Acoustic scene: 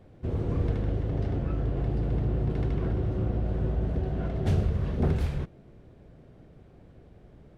bus